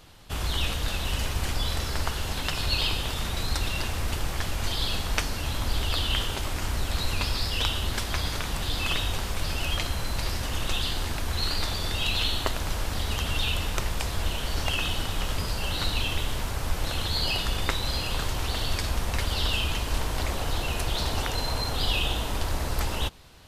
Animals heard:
Black-throated Green Warbler, Eastern Wood pewee, Red-eyed Vireo